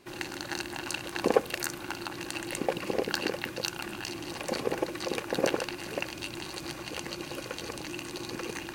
Hotel Coffeemaker 0322
Single-cup hotel room coffeemaker with drips pouring into plastic cup, pulses of steam and steam spurt at end.
liquid, steam